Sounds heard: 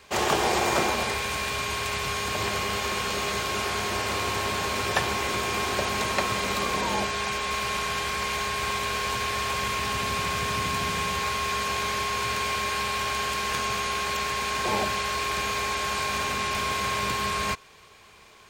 coffee machine, keyboard typing, vacuum cleaner